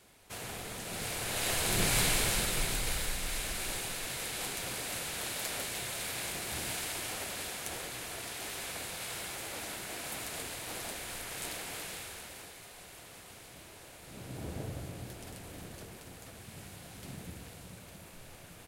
burza loud and clear
2:28 of pouring rain and storm with few far strikes.